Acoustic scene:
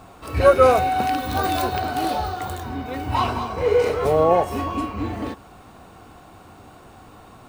park